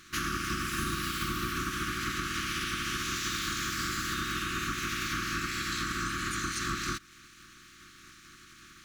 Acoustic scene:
street